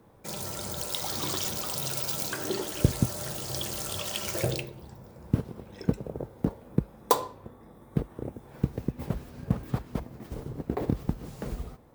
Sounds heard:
footsteps, light switch, running water